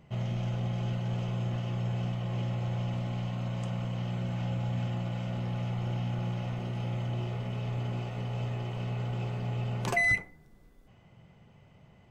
sounds of a microwave
beep, machine, microwave